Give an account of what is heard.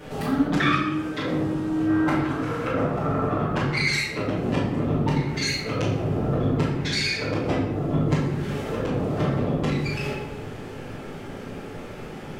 New car windshield wiping sounds. With some water cleaning spray. Squeaky.
Recorded with Edirol R-1 & Sennheiser ME66.